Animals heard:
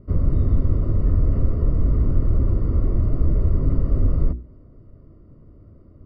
Blue Jay